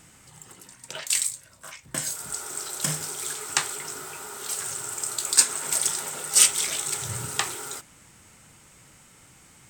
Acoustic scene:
restroom